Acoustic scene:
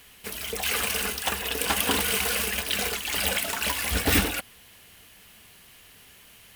kitchen